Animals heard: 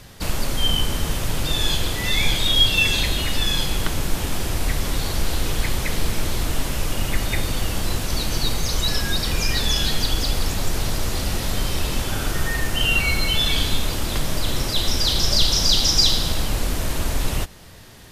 American Crow, Blue Jay, Hermit Thrush, Indigo Bunting, Ovenbird